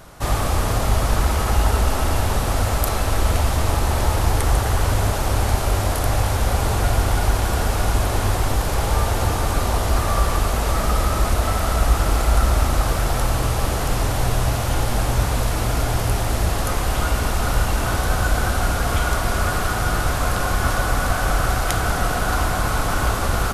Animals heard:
Canada Goose